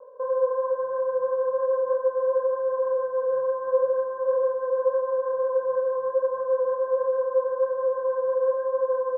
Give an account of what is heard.
Transistor Organ Violin - C5
Sample of an old combo organ set to its "Violin" setting.
Recorded with a DI-Box and a RME Babyface using Cubase.
Have fun!